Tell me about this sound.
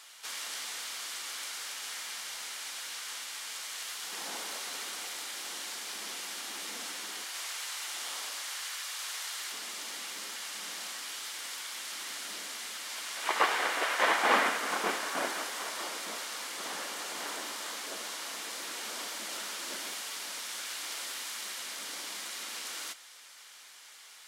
Recording of a thunderstorm moving through a Chicago neighborhood. Long sample with two progressively louder sequences of thunder. Trees swaying in wind, rain splashing. Recorded with a mini-DV camcorder with an external Sennheiser MKE 300 directional electret condenser mic. Minimal processing.